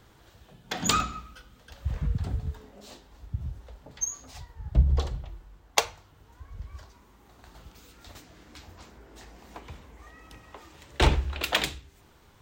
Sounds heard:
door open close, light switch, window open close